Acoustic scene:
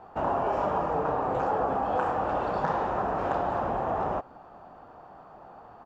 crowded indoor